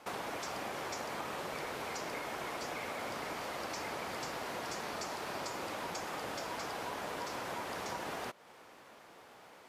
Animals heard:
Northern Double-collared Sunbird